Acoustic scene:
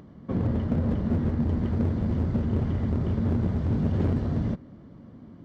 bus